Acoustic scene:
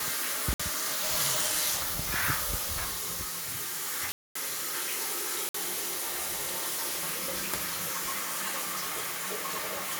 restroom